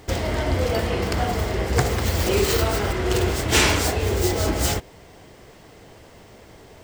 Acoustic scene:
restaurant